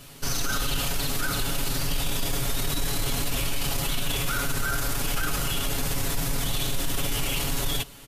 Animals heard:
American Crow, Black-throated Blue Warbler, Eastern Wood pewee, Ovenbird, Red-eyed Vireo